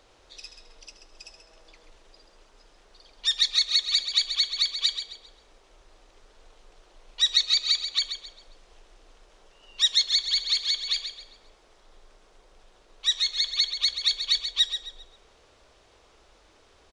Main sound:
bird chirp